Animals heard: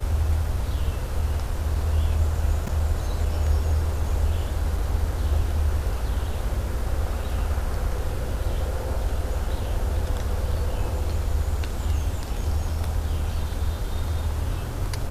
Black-and-white Warbler, Black-capped Chickadee, Downy Woodpecker, Red-eyed Vireo